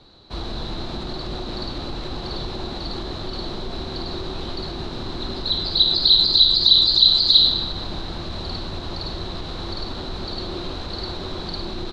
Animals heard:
Ovenbird